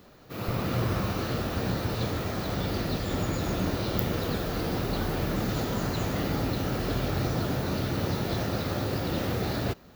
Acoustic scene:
park